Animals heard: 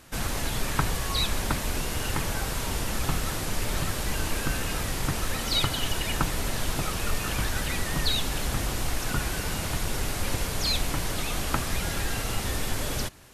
Brubru